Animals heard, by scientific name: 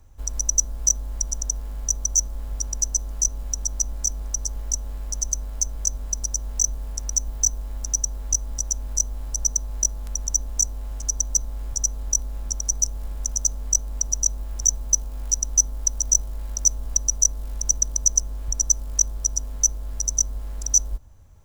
Zvenella geniculata